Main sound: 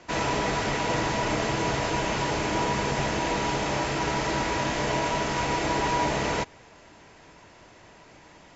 fan